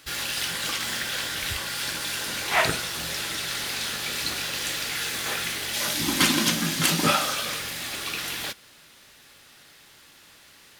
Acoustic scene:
restroom